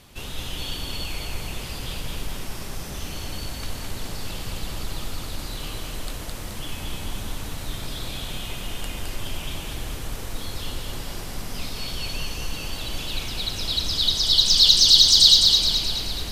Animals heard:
Black-throated Green Warbler, Ovenbird, Red-eyed Vireo, Scarlet Tanager, Veery